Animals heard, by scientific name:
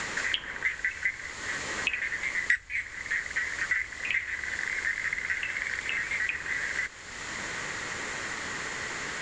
Boana bischoffi, Sphaenorhynchus surdus